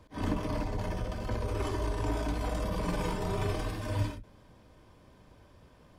S023 Metal Rail Scrape Mono
Rally car scraping along a metal rail barrier
Scrape, Collision, Metal